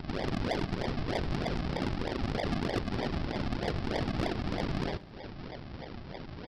Rain water pours out of pipe.
Recorded: 14-06-2013.
XY-stereo, Tascam DR-40, deadcat